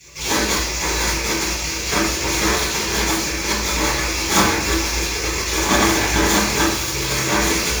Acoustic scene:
bus